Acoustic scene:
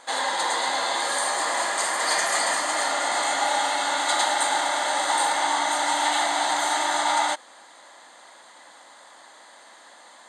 subway